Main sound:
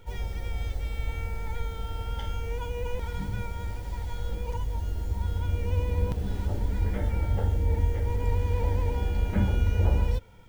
mosquito